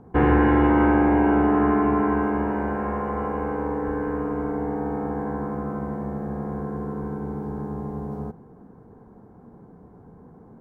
Low Piano Minor 2nd + Timpani hit long resonance
Low minor second interval in a grand piano plus a timpani attack, with long resonance.
tension, scary, piano, dramatic-dissonance, suspense, long-resonance, timpani